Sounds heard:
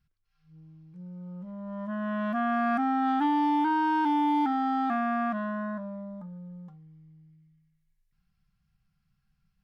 wind instrument and woodwind instrument, musical instrument, music